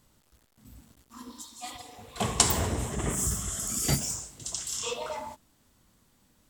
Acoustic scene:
elevator